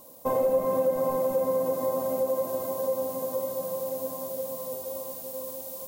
music heard in the distance